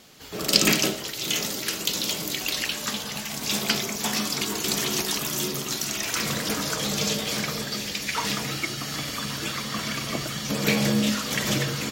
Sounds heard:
running water